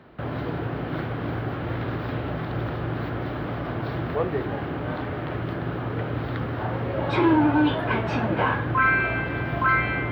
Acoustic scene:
subway